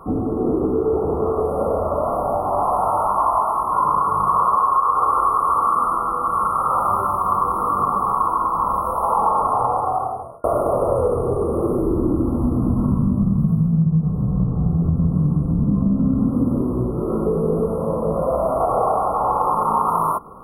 Music on the Wind
Ambient acoustic guitar loop with special effects.
Acoustic, ambience, background-sound